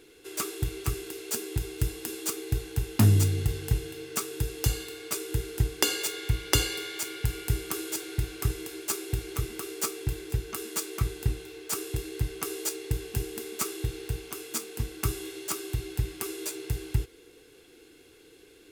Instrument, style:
drum kit, latin